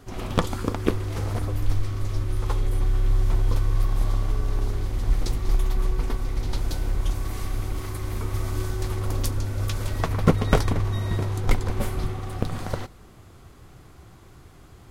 Security screening at Perth Airport
The final step before you make it into the duty free section. This is a recording of my hand luggage being screened at Perth Airport in December, 2019. The recording was done using a Tascam DR-05X.